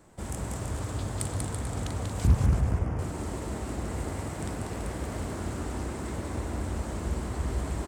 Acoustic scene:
residential area